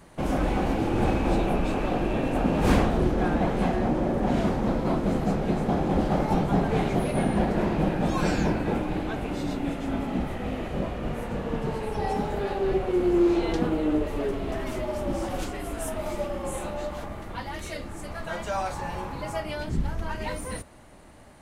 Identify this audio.
Jubilee Line - London Bridge to Canada Water
London underground ambience from London Bridge to Canada Water via Jubilee Line.
Recorded with a Zoom h4n, 90º stereo on April 2014.
zoom-h4n, train, subway, urban-recording, jubilee-line, london-bridge